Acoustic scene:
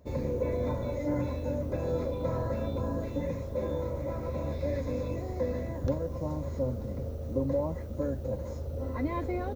car